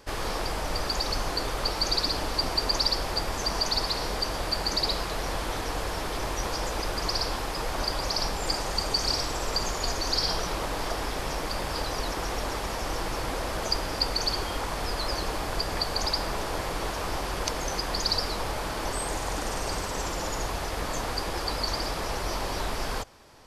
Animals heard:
Cabanis's Wren